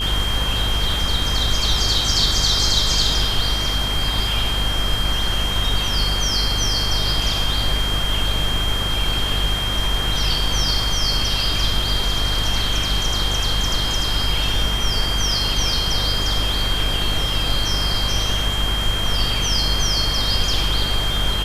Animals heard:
Black-throated Blue Warbler, Black-throated Green Warbler, Louisiana Waterthrush, Ovenbird, Red-eyed Vireo